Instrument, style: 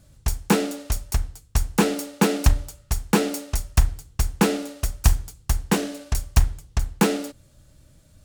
drum kit, rock